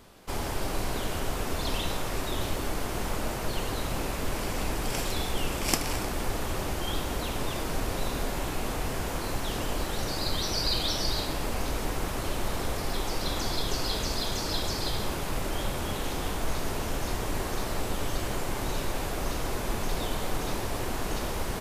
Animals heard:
Common Yellowthroat, Golden-crowned Kinglet, Least Flycatcher, Ovenbird, Red-eyed Vireo